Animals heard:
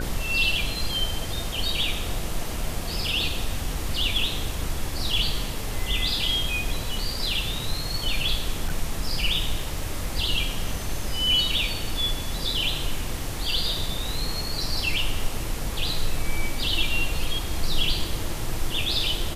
Black-throated Green Warbler, Eastern Wood pewee, Hermit Thrush, Red-eyed Vireo